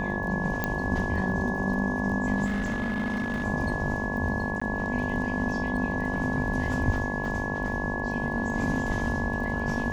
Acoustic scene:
bus